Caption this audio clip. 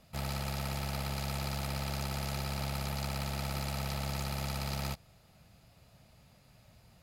225 engine mono norm
boat, engine, sl-and-opensim-formatted